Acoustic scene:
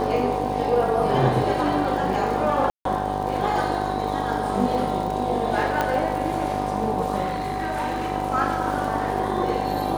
crowded indoor